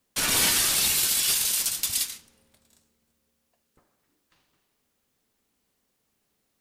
Windows being broken with vaitous objects. Also includes scratching.
breaking-glass, break, window